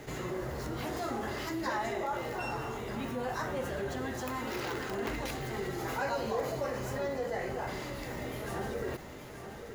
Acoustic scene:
cafe